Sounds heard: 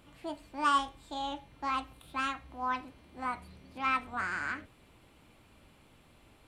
speech, human voice